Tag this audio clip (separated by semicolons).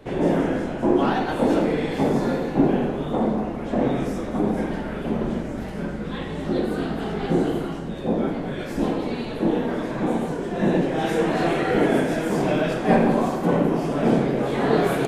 california; long-beach; sound-art; sound-installation; soundwalk-2007